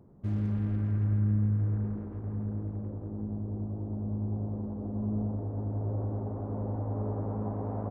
After the bombing
sound of nightmare and horror
War, Ambient, Atmosphere, Nightmare, Horror, Drone, Movie